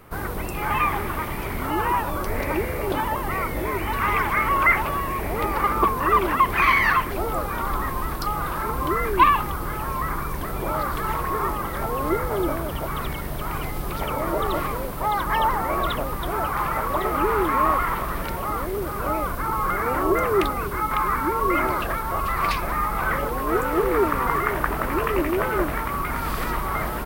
Lintuja merellä, kevät / Birds at sea in the spring, waterbirds, seabirds, intense sounds, lots of birds, eiderducks, long-tailed ducks, seagulls, also other birds, sounds of water
Paljon lintuja, haahkat, allit ja lokit ääntelevät kiihkeästi, myös muita lintuja. Veden ääniä, aaltoja ja tippoja.
Paikka/Place: Suomi / Finland / Hanko
Aika/Date: 13.05.2003
Sea, Tehosteet, Meri, Nature, Bird, Yleisradio, Spring, Soundfx, Alli, Birds, Luonto, Eiderduck, Vesi, Linnut, Finland, Lintu